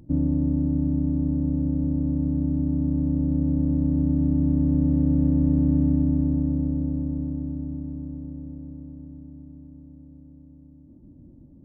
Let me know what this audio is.
Melodic sequence with various automation using Helm synth and Ardour.